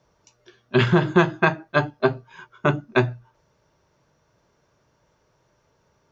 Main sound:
laughter